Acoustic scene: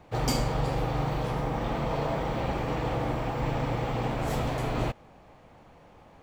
elevator